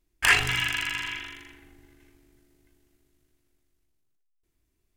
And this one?
catapult for small things
recordings of a grand piano, undergoing abuse with dry ice on the strings
abuse, dry, ice, piano, scratch, screech, torture